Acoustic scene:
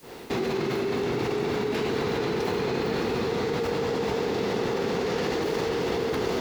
subway station